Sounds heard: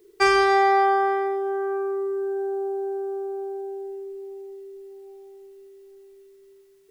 keyboard (musical), musical instrument, music